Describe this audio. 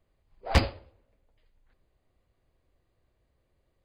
hard punch
Sounds like a human being punched.